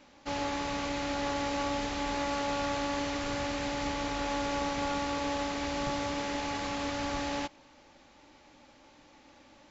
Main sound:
fan